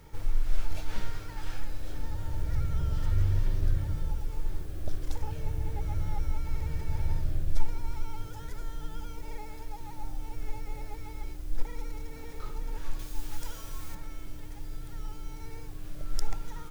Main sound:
mosquito